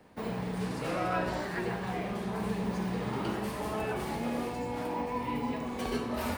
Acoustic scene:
crowded indoor